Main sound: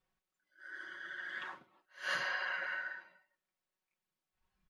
sigh